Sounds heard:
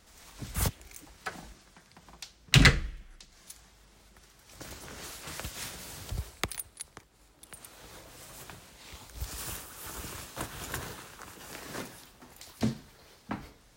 door open close, footsteps, keychain